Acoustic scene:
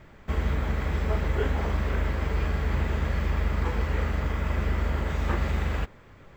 residential area